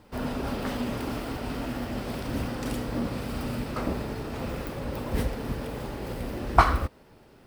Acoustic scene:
residential area